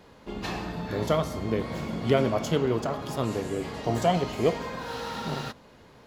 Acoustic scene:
cafe